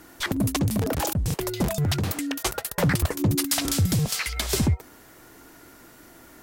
An old recording made with a tool I developed in Max/MSP called "Smooth Otter"